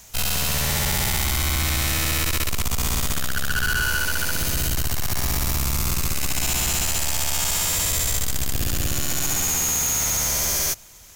A electric shok. Made with audacity.
7-8 effects.